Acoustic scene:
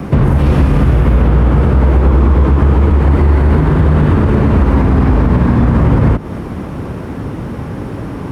street